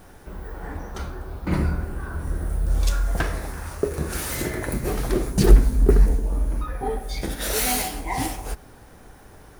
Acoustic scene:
elevator